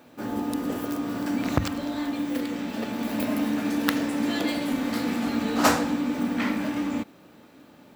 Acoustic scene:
cafe